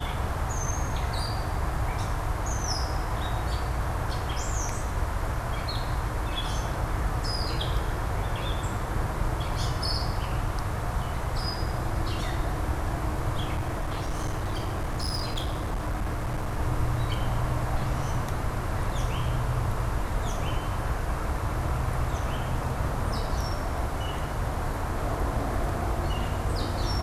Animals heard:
Gray Catbird